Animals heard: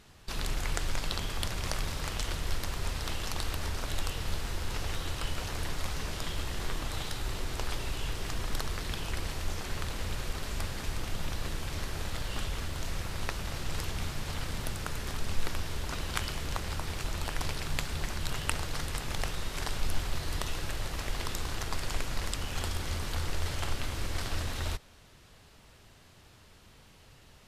Red-eyed Vireo